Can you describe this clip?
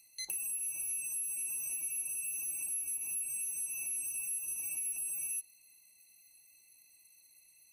CasioHC-DM-550
DM-550, alarm, clock, compresion, high, olympus, recording, sample